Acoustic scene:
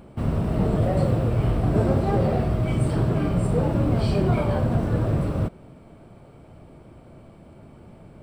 subway